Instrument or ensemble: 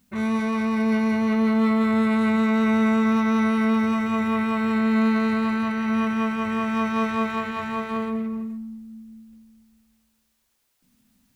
cello